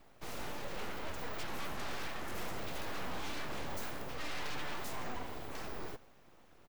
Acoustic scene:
cafe